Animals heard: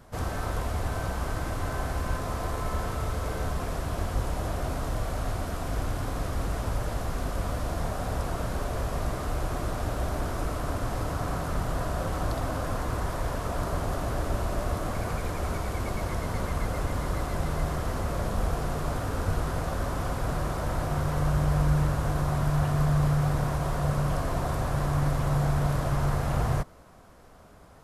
Mourning Dove